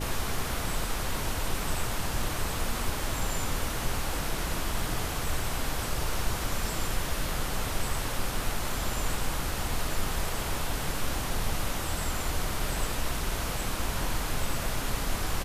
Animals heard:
Cedar Waxwing, Golden-crowned Kinglet